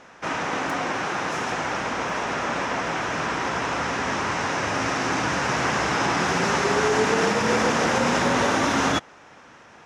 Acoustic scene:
subway station